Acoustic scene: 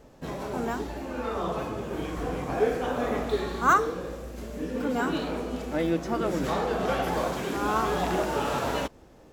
cafe